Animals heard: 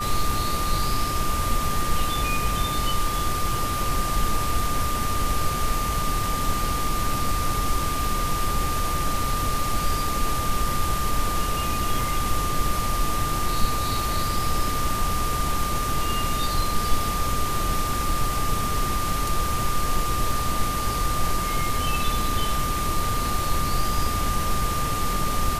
Black-throated Blue Warbler, Hermit Thrush